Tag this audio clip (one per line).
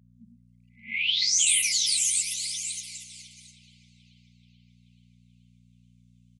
filter
straight-forward
abstract
sci-fi
simple
cosmic
space
fx
sweep
delay
effect
cliche
sound
eq
design